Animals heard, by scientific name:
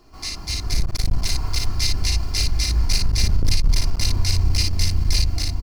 Cicada orni